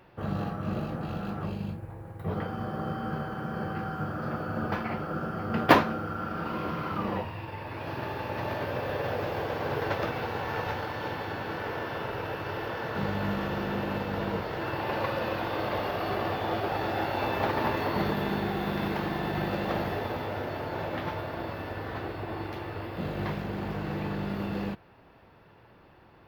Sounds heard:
coffee machine, microwave, vacuum cleaner